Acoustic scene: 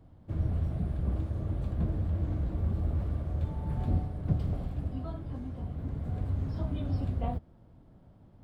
bus